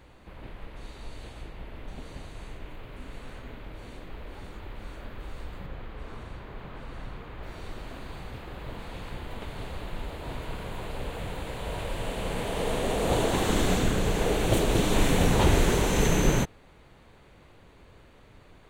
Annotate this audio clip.
Train arriving and departing, Khotkovo station around 18.30 10 Oct 2021
binaural, locomotive, Moscow, passing, railroad, rail-way, region, trains